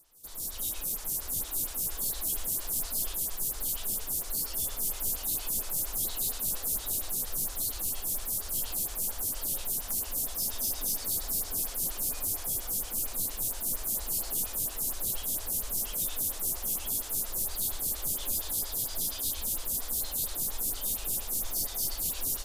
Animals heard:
Hermit Thrush, Indigo Bunting, Ovenbird, Red-eyed Vireo